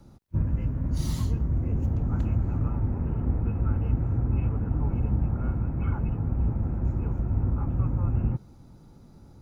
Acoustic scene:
car